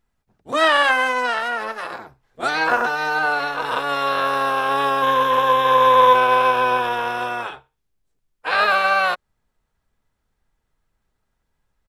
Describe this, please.
Iwan Gabovitch - Scream
Scream of pain, falling or other emotions of a character in a war video game.